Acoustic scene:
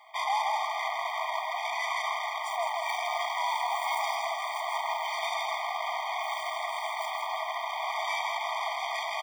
residential area